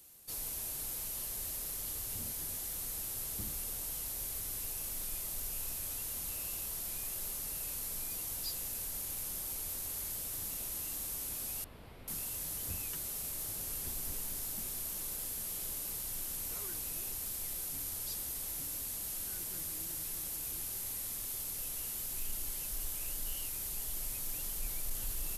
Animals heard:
Hawaii Amakihi, Red-billed Leiothrix